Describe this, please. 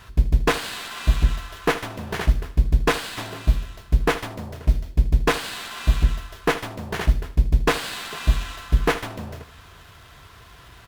100 BPM Insistant beat mix
Fill for Frenetic Brush Beat 100 BPM Created with DP & MACH 5
100, beat, bpm, brush, fill, frenetic